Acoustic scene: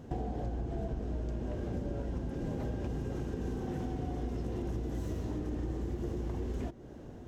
subway